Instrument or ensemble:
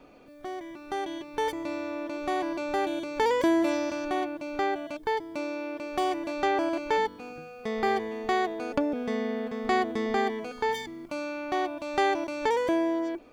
acoustic guitar